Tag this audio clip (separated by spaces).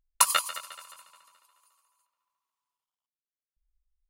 Abstract Dripping Drops Metal Metallic Sound-Effect